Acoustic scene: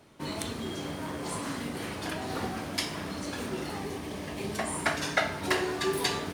restaurant